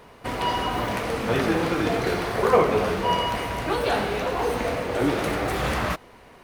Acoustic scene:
subway station